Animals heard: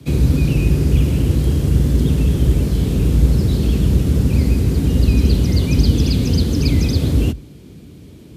American Robin, Ovenbird, Red-eyed Vireo